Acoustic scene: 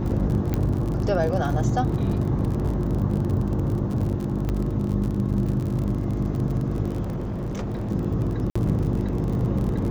car